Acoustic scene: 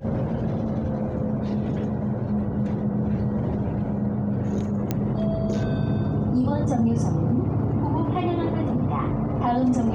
bus